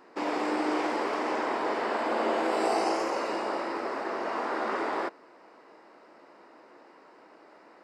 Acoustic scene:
street